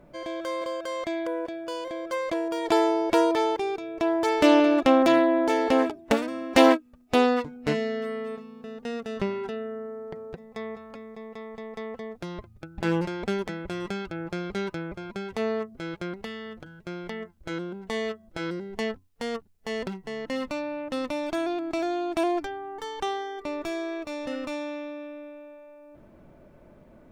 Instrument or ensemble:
acoustic guitar